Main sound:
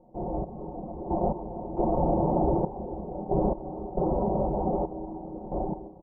fan